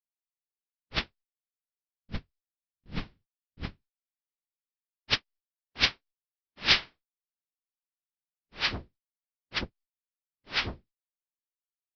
Swooshes, Swishes and Whooshes
A collection of swooshes, whooshes and swipes I generated for a medical explainer video. Most are paned center. Enjoy!
gamesound, luft, motion, sfx, sound-design, swash, swish, swoosh, swosh, text, whoosh, woosh